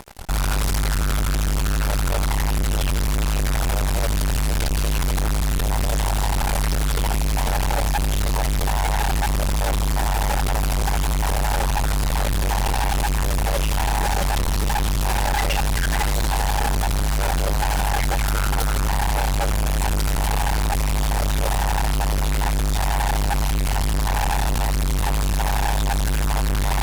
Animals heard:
Red-eyed Dove, Ring-necked Dove